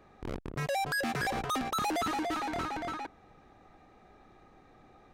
These short noise loops were made with a free buggy TB-303 emulator VST.